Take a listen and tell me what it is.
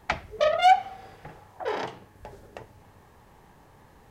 Opening a squeaking door to a room. (Recorder: Zoom H2.)